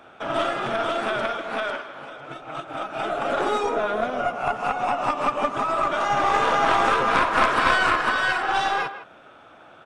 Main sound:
laughter